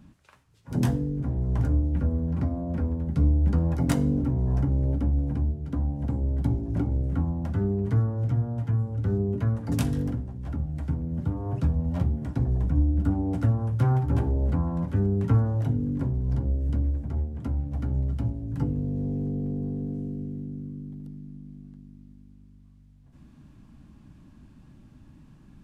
Double bass walking
trance, drumbass, effect, club, techno, electronic, bass, glitch-hop, rave, dub, house, sub, doublebass, loop, electro, dub-step, fx, dance